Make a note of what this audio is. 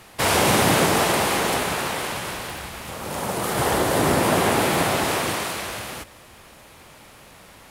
AMB Ext Seaside WavesWater ESP
Shore sounds recorded in Almeria on a summer night.
Close recording of the sea using a Zoom H4N.
Enjoy.
ocean, beach, wave, coast, waves, sand, night, water, surf, splash, seaside, shore, summer